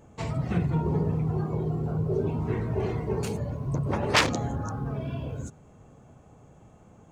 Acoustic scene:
cafe